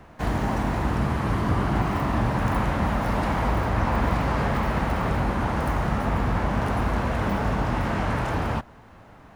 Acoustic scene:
street